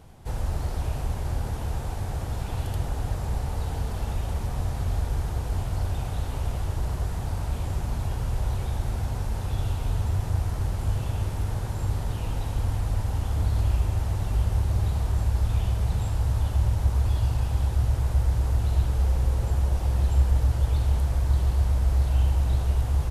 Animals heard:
Black-capped Chickadee, Red-eyed Vireo